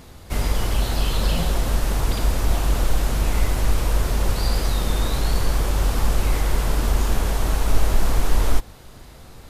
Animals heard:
Eastern Wood pewee, Hairy Woodpecker, Mourning Warbler